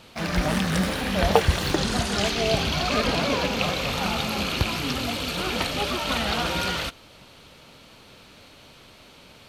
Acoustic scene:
park